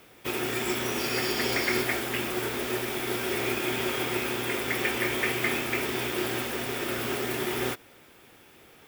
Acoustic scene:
park